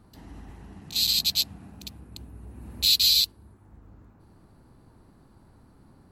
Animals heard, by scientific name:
Psaltoda plaga